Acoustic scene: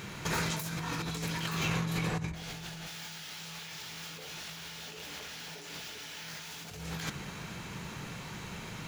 restroom